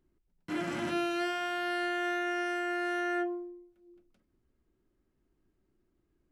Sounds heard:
bowed string instrument, musical instrument, music